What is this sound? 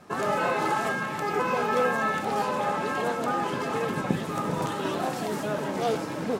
Barcelona near the harbour and the Ramblas. Ambulance came from far and drove by. Crowded and city sounds. field recording with Iphone and FiRe app.
street, recording, ambulance, barcelona, pedestrians, passing, by, field